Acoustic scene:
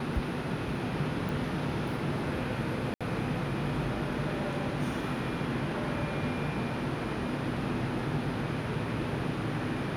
subway station